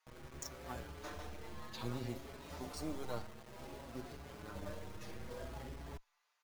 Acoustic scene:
restaurant